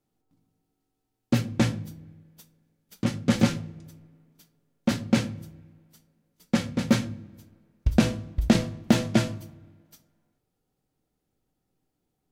bateria alfil 2
Progressive Heavy Rock. It is my drumset (Pearl) recorded with a multi-track soundcard with different mics, AKG112, Shure57..., small hardwalled room. Processed with Logic Pro 8 —I added some Reverb—.
ride, drums, pearl, plates, progressive